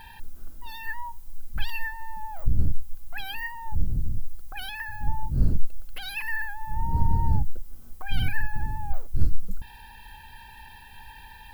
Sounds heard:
meow, cat, domestic animals and pets, animal